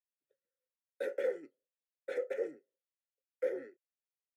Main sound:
throat clearing